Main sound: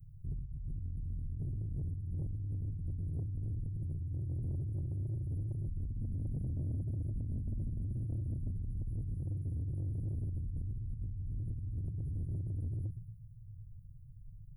rooster crow